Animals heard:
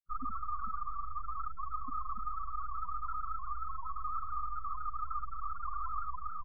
Hermit Thrush